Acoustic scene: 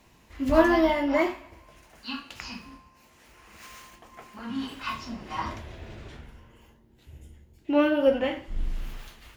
elevator